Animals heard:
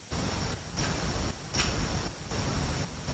Red Squirrel